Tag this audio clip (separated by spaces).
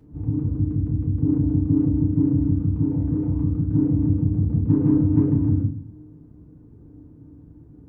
scary background synth suspense